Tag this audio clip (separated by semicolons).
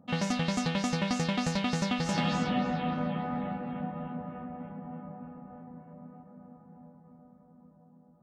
synthesizer; arp; wahwah